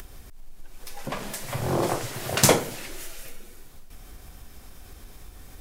Stuhl - Polster, hinsetzen
Sitting down on an upholstered chair
chair, field-recording, sit, sitting, upholstery